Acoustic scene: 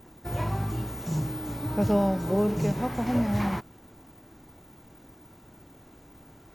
cafe